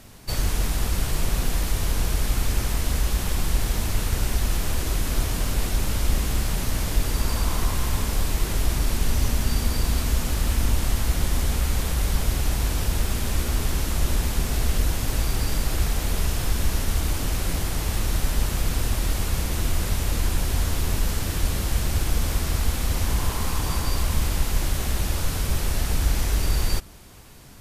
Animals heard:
Black-throated Green Warbler, Hairy Woodpecker